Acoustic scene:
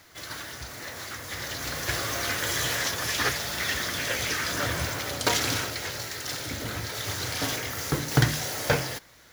kitchen